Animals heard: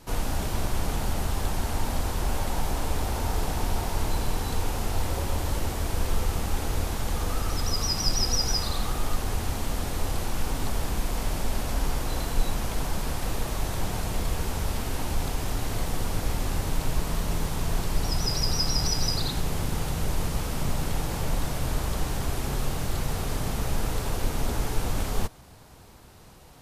Black-throated Green Warbler, Common Loon, Yellow-rumped Warbler